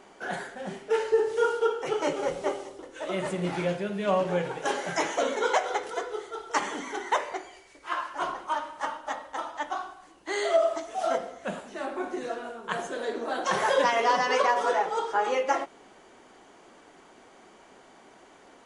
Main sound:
laughter